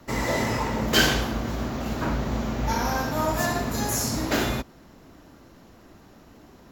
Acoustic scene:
cafe